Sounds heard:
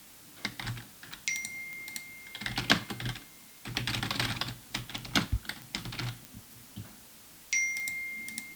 keyboard typing, phone ringing